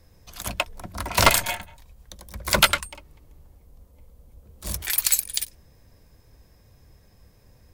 Car keys-enter-exit-ignition
Car keys insert into ignition, and keys withdrawn from ignition